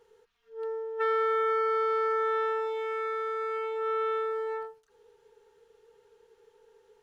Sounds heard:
wind instrument and woodwind instrument, musical instrument, music